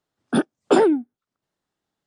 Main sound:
throat clearing